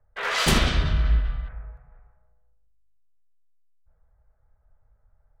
Skewer Slam is a combination of my knife sharpening sounds and metallic impacts/wobblers (some not yet uploaded here!) to create a sesnsation of something big, intense and lethal coming towards whoever it either find offensive or is ambulatory.
As a personal note; the distortion you hear is not because of clipping in the initial recording but because of the higher acoutistic resonance and limiters applied which will not sound like this when downloaded.